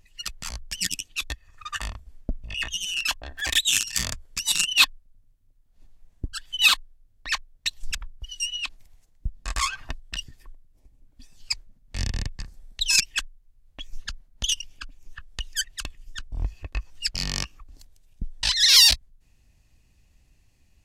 Shivering Sound 05 - Felt-tip pen on glass window
Really unpleasant noises in this pack.
They were made for a study about sounds that creates a shiver.
Not a "psychological" but a physical one.
Interior - Stereo recording.
Tascam DAT DA-P1 recorder + AKG SE300B microphones - CK91 capsules (cardioid)
glass, pen, shiver, unpleasant, window